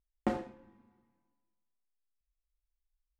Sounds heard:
snare drum, drum, percussion, musical instrument, music